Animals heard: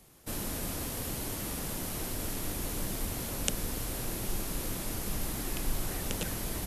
Erckel's Francolin